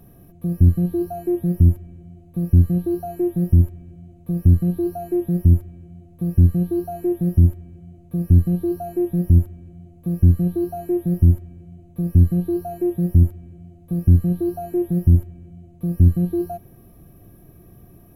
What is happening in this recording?
Alarm sound 1
A futuristic alarm sound
Electronic, Whistles, Futuristic, Bells, Sci-Fi, Noise, Space, Alarms